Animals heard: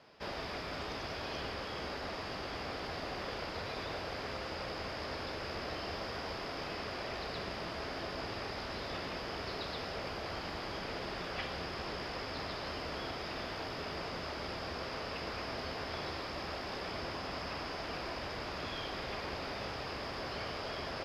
American Goldfinch, Blue Jay, Common Grackle